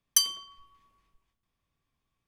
tapping a glass in the kitchen
tapping, bell, glass